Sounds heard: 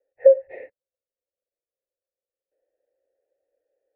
gasp, breathing, respiratory sounds